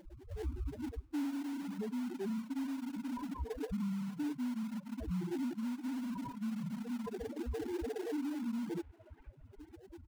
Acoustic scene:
subway station